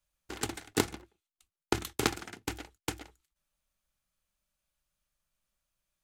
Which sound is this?
delphis ICE DICES LOOP #130-1
PLAY WITH ICE DICES SHAKE IN A STORAGE BIN! RECORD WITH THE STUDIO PROJECTS MICROPHONES S4 INTO STEINBERG CUBASE 4.1 EDITING WITH WAVELAB 6.1... NO EFFECTS WHERE USED. ...SOUNDCARD MOTU TRAVELER...